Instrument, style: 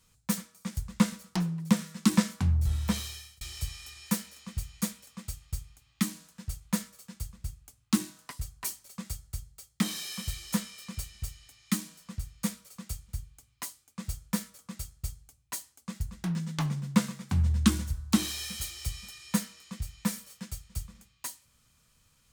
drum kit, middleeastern